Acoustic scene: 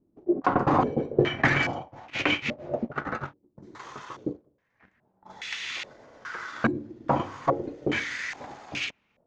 kitchen